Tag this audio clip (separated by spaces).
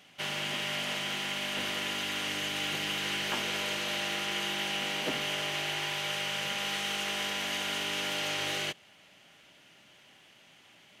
circular circular-saw electric joinery woodwork